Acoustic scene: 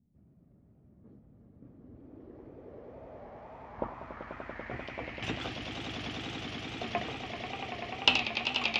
kitchen